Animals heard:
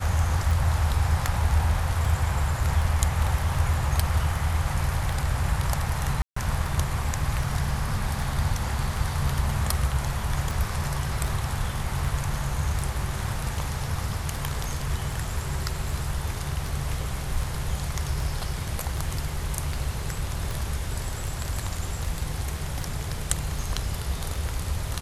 American Goldfinch, Black-capped Chickadee